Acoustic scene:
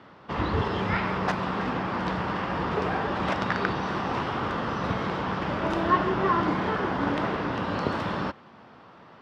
residential area